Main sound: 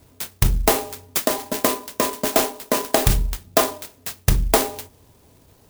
drums